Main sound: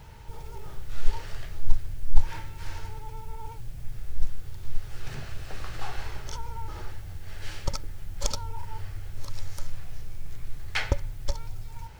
mosquito